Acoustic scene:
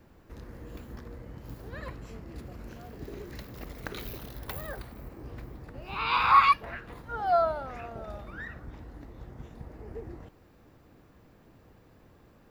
park